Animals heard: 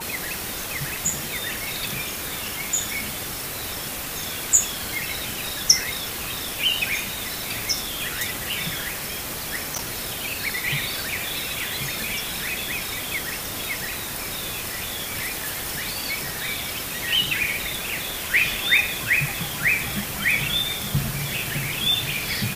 Slate-colored Boubou, Variable Sunbird, White-browed Robin-Chat